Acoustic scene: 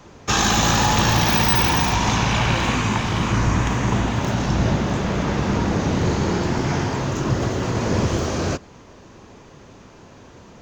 street